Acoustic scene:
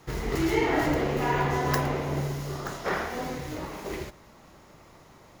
elevator